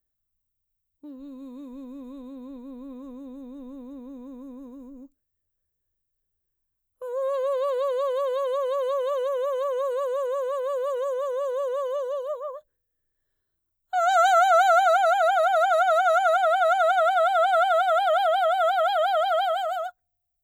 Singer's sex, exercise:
female, long tones